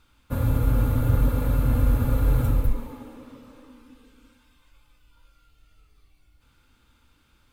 Oil burner shutdown
Shutdown of an oil burner used in central heating systems.